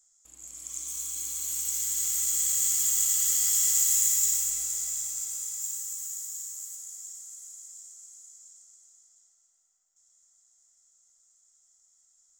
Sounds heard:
rattle (instrument), percussion, musical instrument, music